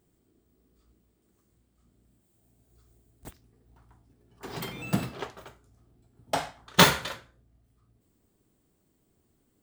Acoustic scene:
kitchen